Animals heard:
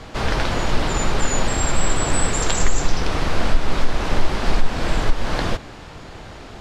Golden-crowned Kinglet